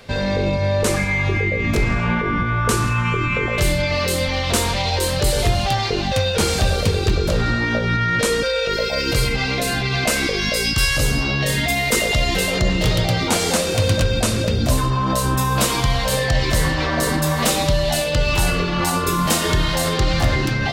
The Edge
A short loop cut from one of my original compositions. 130 BPM - G minor.
BPM, synth, power, drums, Music, ominous, bass, Loop, 130, dread